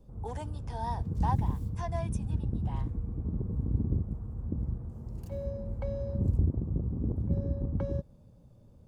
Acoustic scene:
car